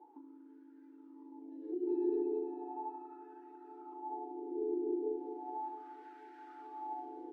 Ukulele played into a gong-microphone made with piezo transducers. No FX used. Incidentally, these are the chords to "Country Roads" by John Denver.
ambient, gong, plate, resonance, ukulele